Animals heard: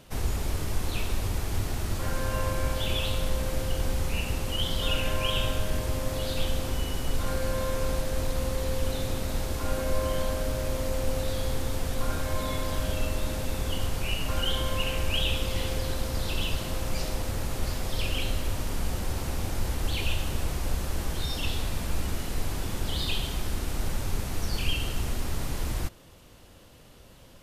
Hermit Thrush, Ovenbird, Red-eyed Vireo, Scarlet Tanager